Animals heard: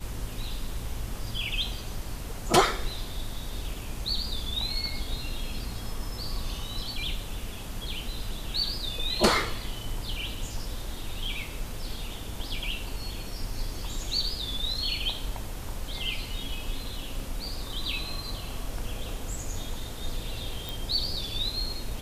Black-capped Chickadee, Eastern Wood pewee, Hermit Thrush, Red-eyed Vireo